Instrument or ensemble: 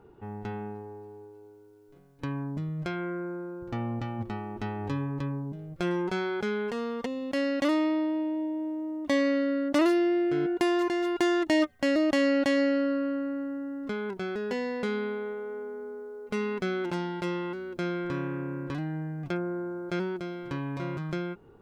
acoustic guitar